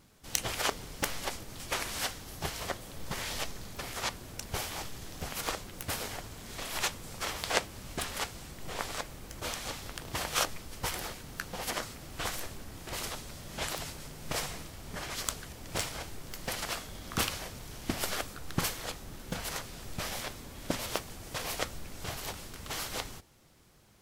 carpet 07a leathersandals walk
Walking on carpet: leather sandals. Recorded with a ZOOM H2 in a basement of a house, normalized with Audacity.
footstep, footsteps, steps